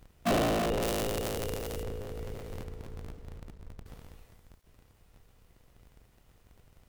Michelsonne 70 Bb3 f
multisample pack of a collection piano toy from the 50's (MICHELSONNE)
collection, michelsonne, piano, toy